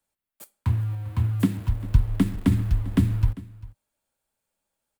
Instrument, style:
drum kit, rock